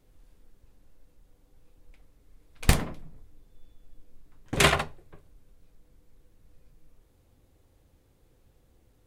Fridge opening and closing, progressively more violent towards the end.